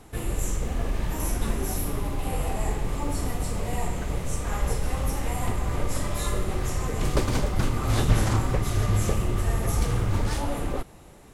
FS ATMO Schiphol
M/s Recording of Schiphol Airport interior after check-in.
people, speaker, atmo, plane, movement, noisy, stereo, Airport, schiphol, field-recording, ms, atmospere, crowd, holland, amsterdam, travel, transport